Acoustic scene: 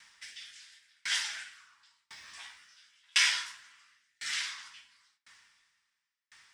restroom